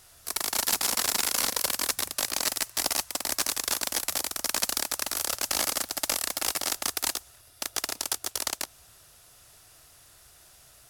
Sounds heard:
fireworks, explosion